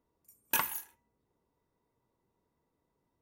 23 Keys Falling to single hit Snare
I hope they are helpful for you! There are many snares, a few kicks, and a transitional sound!
rim, snare, drum, drums, 1-shot